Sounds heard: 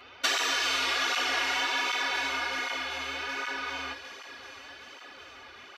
crash cymbal, cymbal, percussion, musical instrument, music